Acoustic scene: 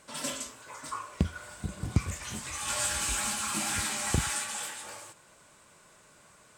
restroom